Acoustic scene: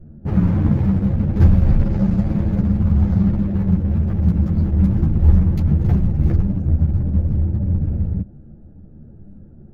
car